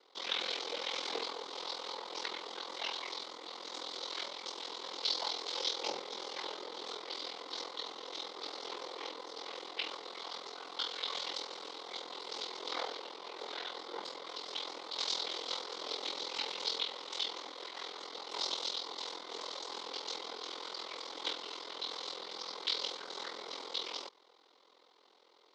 Taking a shower yesterday morning. Getting wet, rubbing in shampoo/soap, showering it off with a brush.
Recorded with Zoom H2. Edited with Audacity.